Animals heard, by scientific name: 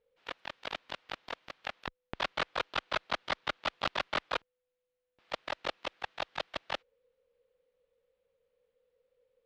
Rhacocleis baccettii